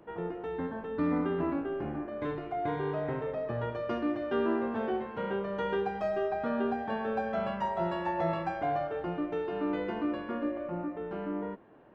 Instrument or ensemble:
solo piano